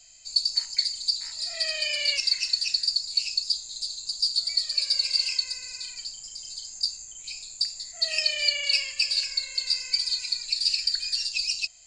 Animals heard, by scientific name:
Dendropsophus minutus, Dendropsophus nanus, Physalaemus albonotatus, Pithecopus azureus, Scinax fuscovarius